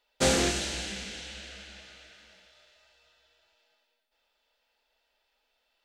guitar and drums (1/8) 90bpm Fsus